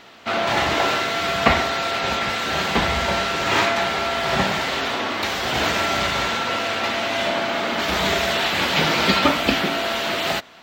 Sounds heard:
vacuum cleaner